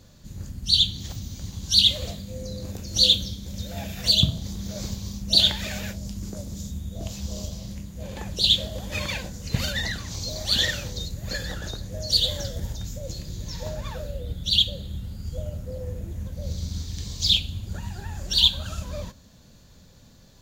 One loud bird in forest
birds forest spring bird nature field-recording birdsong
Nature, Forest